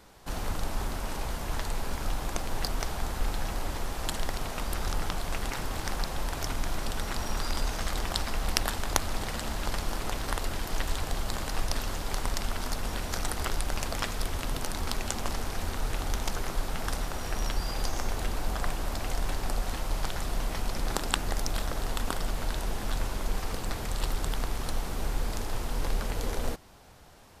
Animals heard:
Black-throated Green Warbler